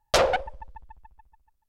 DRM syncussion german analog drum machine filtered thru metasonix modular filter.